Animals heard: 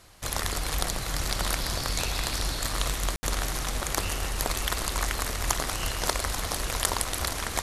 Common Yellowthroat, Veery